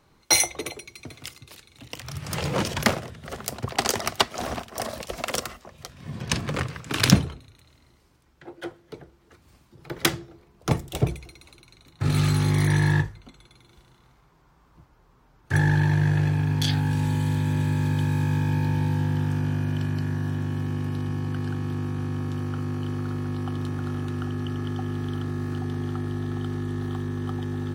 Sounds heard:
coffee machine, cutlery dishes, wardrobe drawer open close